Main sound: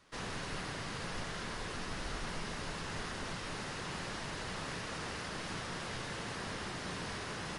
stream or river